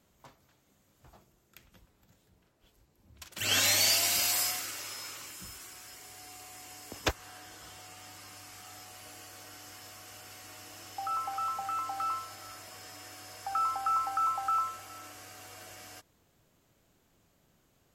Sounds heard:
phone ringing, vacuum cleaner